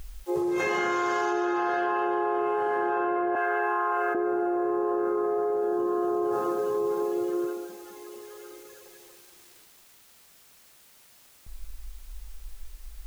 Bowed electic guitar - Fm9 chord
Electric guitar played with a violin bow playing a Fm9 chord
spacey, bowed, string, guitar, bow, electric, violin, reverb, orchestral